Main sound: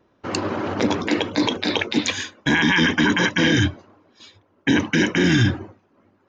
throat clearing